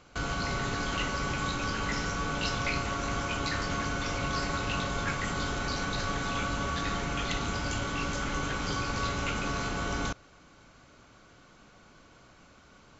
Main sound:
pump